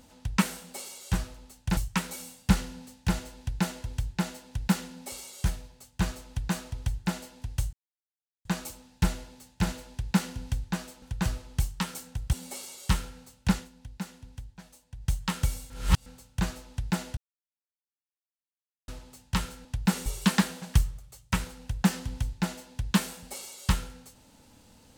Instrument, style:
drum kit, neworleans